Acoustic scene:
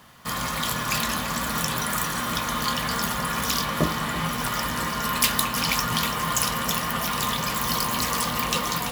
restroom